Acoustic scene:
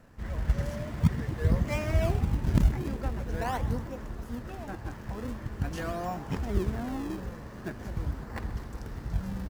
residential area